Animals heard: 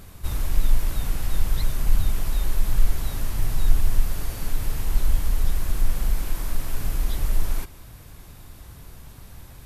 American Pipit, Clark's Nutcracker, Gray-crowned Rosy-Finch, White-crowned Sparrow